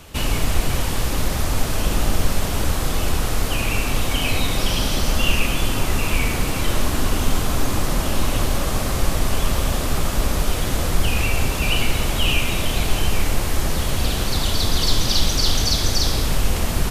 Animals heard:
American Robin, Black-throated Blue Warbler, Ovenbird, Red-eyed Vireo, Veery